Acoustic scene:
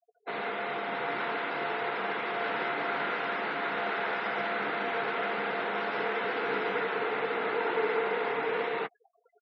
subway